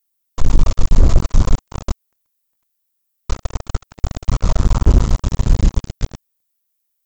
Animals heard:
Canada Goose